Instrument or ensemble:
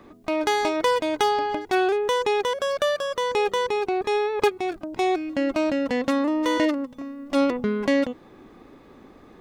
acoustic guitar